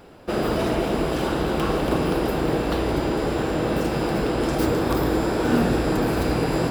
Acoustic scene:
subway station